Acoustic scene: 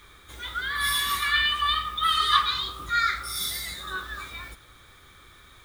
residential area